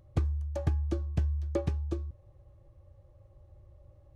Djembe Loop 01 - 135 BPM
A djembe loop recorded with the sm57 microphone.
tribal, drum